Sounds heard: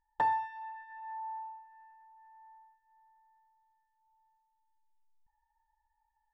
piano, keyboard (musical), musical instrument, music